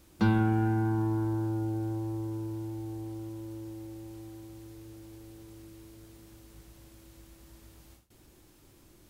Tape Ac Guitar 2
Lo-fi tape samples at your disposal.
ac, mojomills, lofi, guitar, vintage, collab-2, Jordan-Mills, tape, lo-fi